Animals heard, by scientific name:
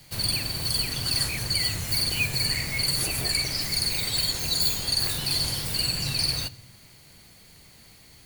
Gryllus campestris